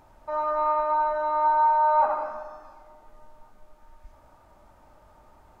Call to prayer in Morocco. Recorded with PCM-D50